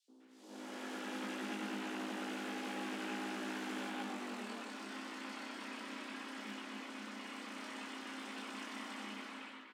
Tractor Drive 06
field-recording, driving